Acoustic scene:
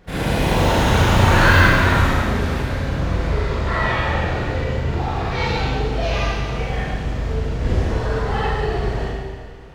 residential area